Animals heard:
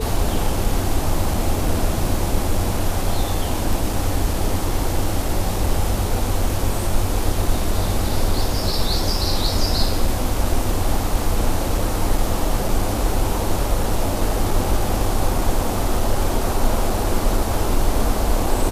Blue-headed Vireo, Common Yellowthroat, Ovenbird